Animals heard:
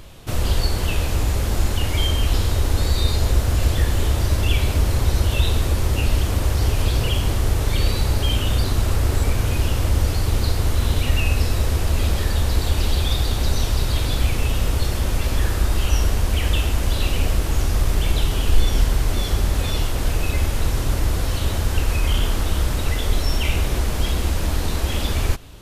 Blue Jay, Hermit Thrush, Ovenbird, Red-eyed Vireo